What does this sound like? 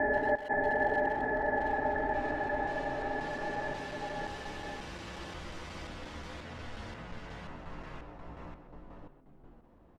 Alien Message and Arrival
A composed sound effect of an Alien Message and Space Ship Arrival. Possibly better suited for some sort of space amphibian? The last few seconds of the sound clip might also be well suited for horror-suspense strings.
sci-fi, spaceship, alien, space